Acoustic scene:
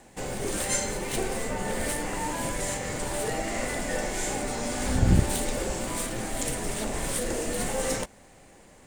crowded indoor